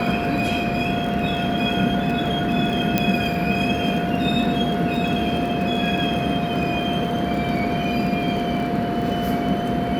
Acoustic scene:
subway station